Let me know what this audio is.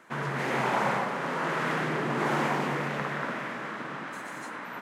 VHCL S Coldwater StopAndGo 001
I recorded stop and go traffic on Coldwater Canyon one morning on my way to work. Nice variation of traffic that's moving and traffic that's just stopped and idling. Could be used for freeway traffic jams, etc.
Recorded with: Sound Devices 702t, Beyer Dynamic MC930 mics
stop-an-go, vehicles, freeway, cars, highway, traffic-jam, city, traffic, jam